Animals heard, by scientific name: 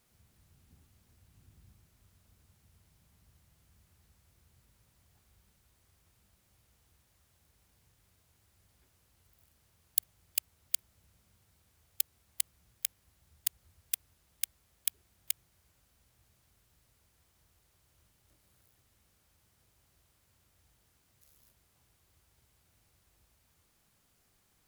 Stethophyma grossum